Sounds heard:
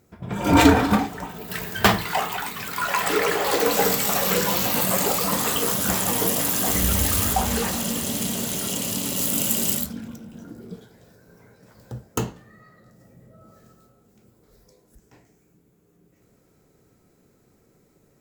light switch, running water, toilet flushing